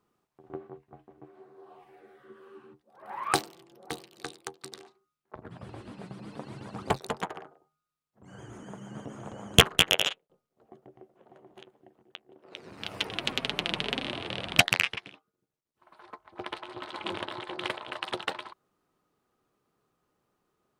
HOSE PVC 03
A marble is rolling true a hose pipe, microphone is placed into the hose pipe.